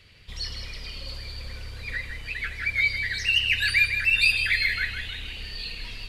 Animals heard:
Iiwi, Red-billed Leiothrix